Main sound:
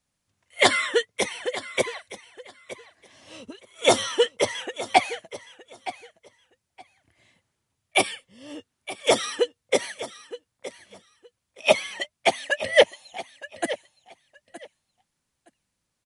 cough